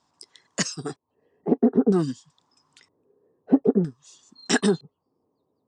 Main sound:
throat clearing